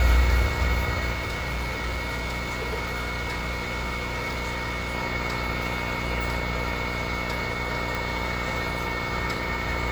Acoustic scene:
restroom